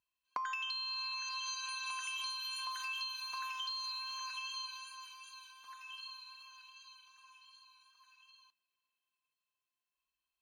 Christmas Bell 1
Christmas Bell, produced in Pro Tools with Native Instruments.